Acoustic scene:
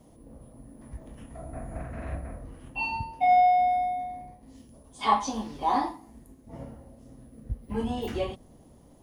elevator